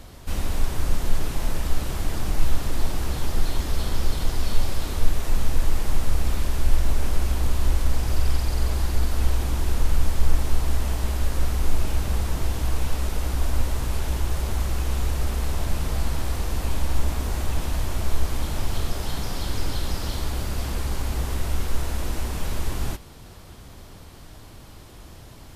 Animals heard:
Ovenbird, Pine Warbler